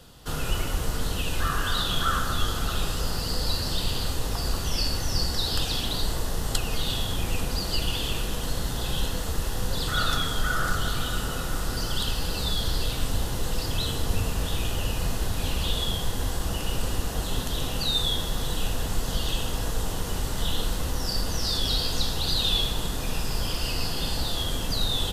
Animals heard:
American Crow, American Robin, Louisiana Waterthrush, Pine Warbler, Red-eyed Vireo, Red-winged Blackbird